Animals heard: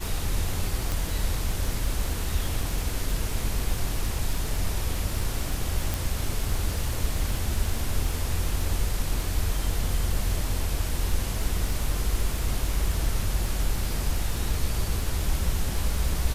Blue Jay, Eastern Wood pewee